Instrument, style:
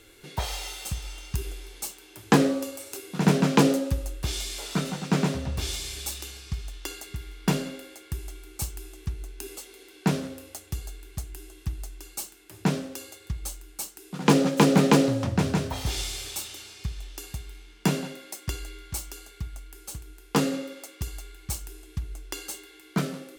drum kit, rock